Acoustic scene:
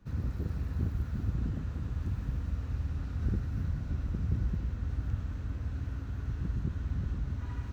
residential area